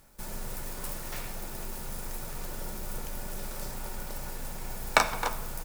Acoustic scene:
restaurant